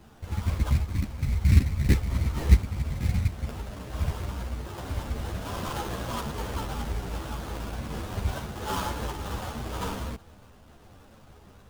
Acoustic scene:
park